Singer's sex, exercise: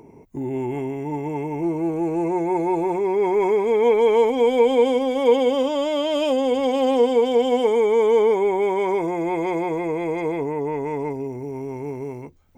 male, scales